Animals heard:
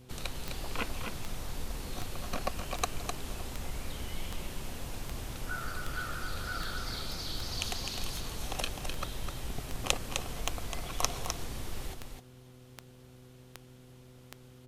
American Crow, Black-throated Blue Warbler, Ovenbird, Tufted Titmouse